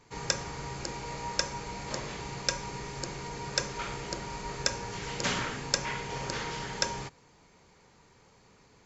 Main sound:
valve